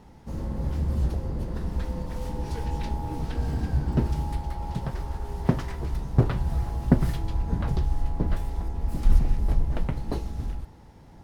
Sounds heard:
squeak, walk and footsteps, chatter, sliding door, hiss, train, rail transport, vehicle, human group actions, door, domestic sounds and home sounds